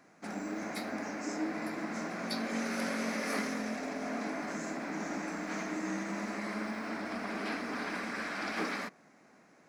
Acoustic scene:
bus